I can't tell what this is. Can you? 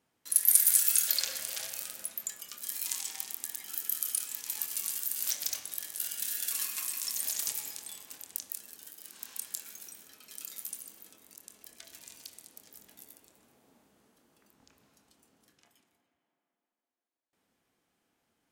Dropped, crushed egg shells. Processed with a little reverb and delay. Very low levels!
crackle, crush, drop, eggshell, splinter